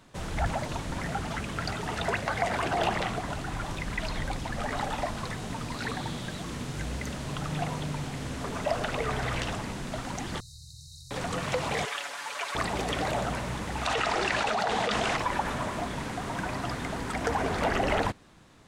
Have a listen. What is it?
Boat stage recorded on the bank of the river Regnitz, in the city of Bamberg/Germany, July 2010